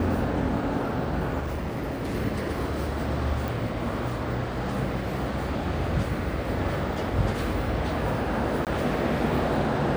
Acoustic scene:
residential area